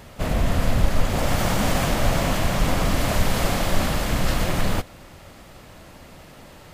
Recorded at Pebble Beach just off the 17 mile drive. Audio includes sea lions, sea gulls and the seashore.